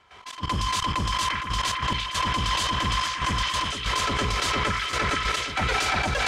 Simple Loop made In Fl Studio
music, simple